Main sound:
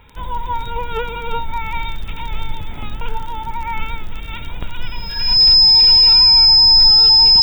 mosquito